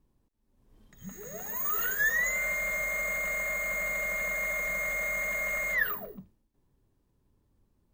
Electric skateboard
machine, skateboard